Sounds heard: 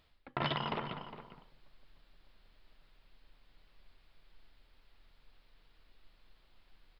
coin (dropping), domestic sounds and home sounds